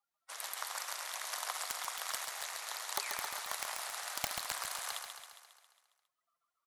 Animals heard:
Veery